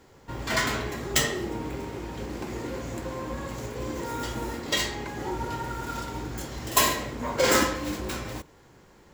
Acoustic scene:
restaurant